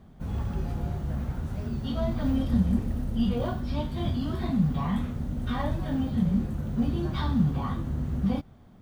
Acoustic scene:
bus